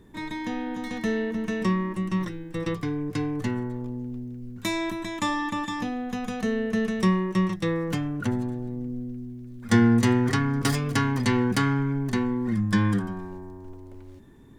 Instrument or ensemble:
acoustic guitar